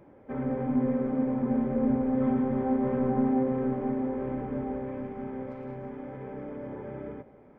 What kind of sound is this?
ontheland90bpm
Mellow and big texture from pads and drones.Ambient texture. 90 bpm 4/4. Duration: 5 bars.
envirement, ambient, textures, drone, pad, synth